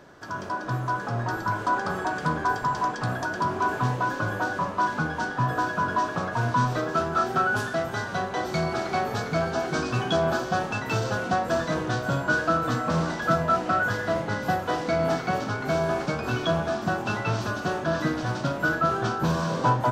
the sound of a piano toy from the Mechanical Museum at Fisherman's Wharf, San Francisco. recorded by a SONY Linear PCM recorded placed at the side of that wooden jukebox-like structure.